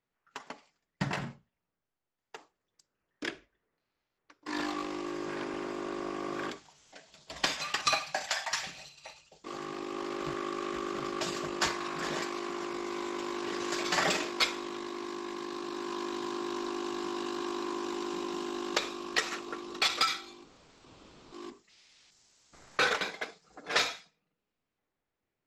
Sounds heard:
coffee machine, cutlery dishes, door open close, light switch, running water